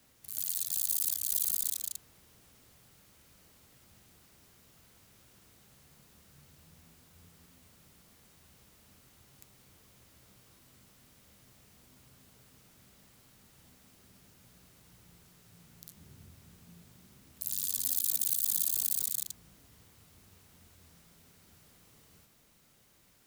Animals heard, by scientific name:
Conocephalus fuscus